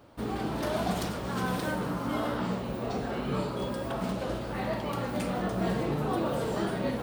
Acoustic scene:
crowded indoor